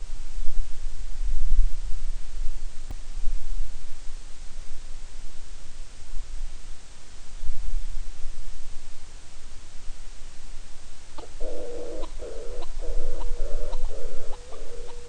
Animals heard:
Hawaiian Petrel